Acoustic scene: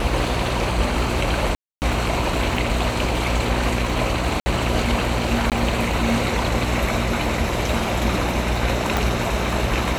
park